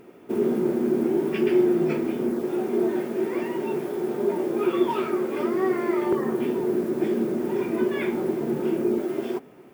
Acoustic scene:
park